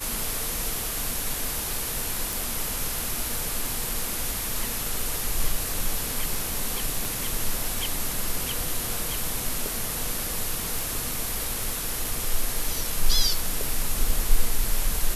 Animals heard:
Chinese Hwamei, Hawaii Amakihi